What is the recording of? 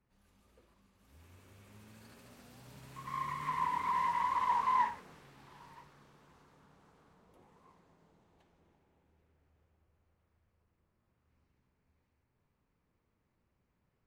Ford Mustan pulling away on asphalt, tyres screeching // Ford Mustang, lähtö asfaltilla, renkaat ulvovat
Starting motor, pulling away on asphalt tyres screeching, some driving, fade out.
Recorded outside of a car.
Käynnistys autossa, lähtö renkaat ulvoen asfaltilla, ajoa mukana vähän matkaa, häivytys. Nauhoitettu auton ulkopuolelta.
Paikka/Place: Suomi / Finland / Nummela.
Aika/Date: 1990.